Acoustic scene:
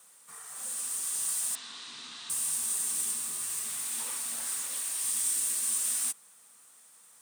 restroom